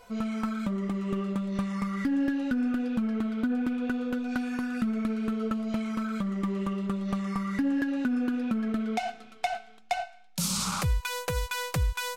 New Step Music
bgm, drop, edm, music, trance